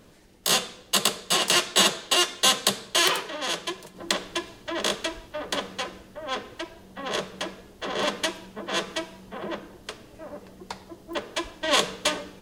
Meatle Chiar Sqeek 1
This is a squeak form a office chair.
Chair, Large, Office, Squeak